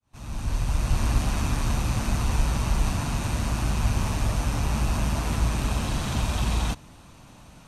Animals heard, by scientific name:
Neotibicen superbus